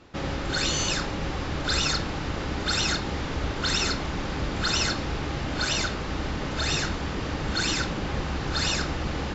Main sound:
slide rail